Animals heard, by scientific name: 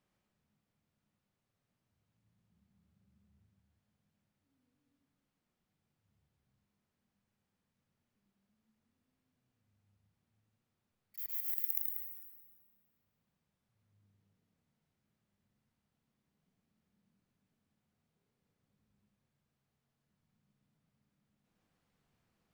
Platycleis escalerai